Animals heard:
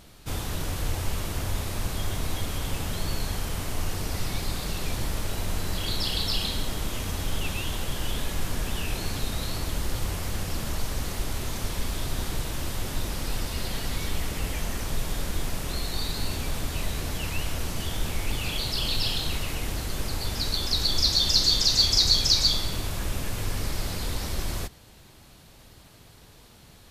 Eastern Wood pewee, Mourning Warbler, Ovenbird, Scarlet Tanager, White-throated Sparrow